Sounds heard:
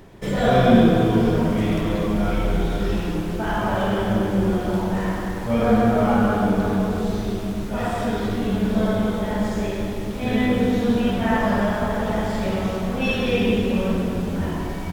singing, human voice